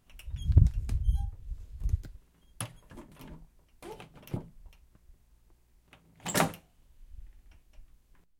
recorded with a zoom mic
creepy haunted house door! but actually just my door.